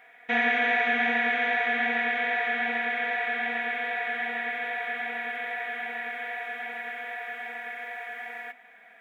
sad scream2 fx
scream, sounddesign, ghost